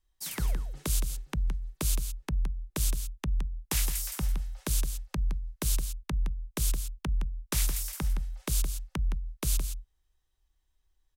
clubgroove complete 1
club, dance, Glubgroove, house, samples, techno, trance